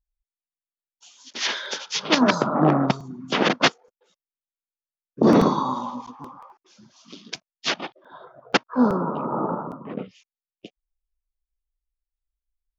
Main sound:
sigh